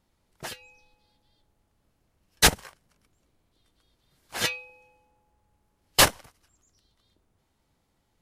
I made this recording by using a metal shovel and ramming it into the icy snow. The snow has been around for a couple months now and has been rained on and turned to tiny ice crystals. It sounds like it could be sand, grainy dirt or rock dust.